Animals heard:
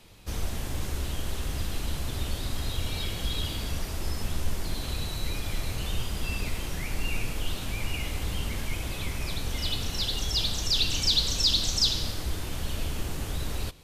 Ovenbird, Red-eyed Vireo, Rose-breasted Grosbeak, Veery, Winter Wren